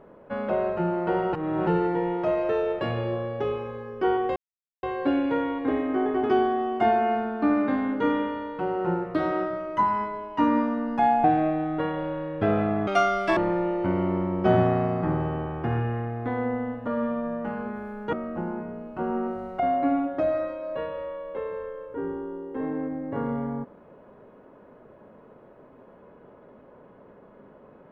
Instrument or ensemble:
solo piano